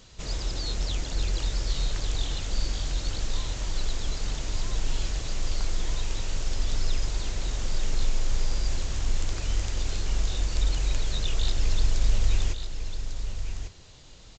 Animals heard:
Eurasian Skylark